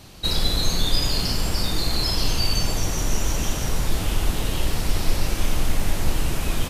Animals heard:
Red-eyed Vireo, Winter Wren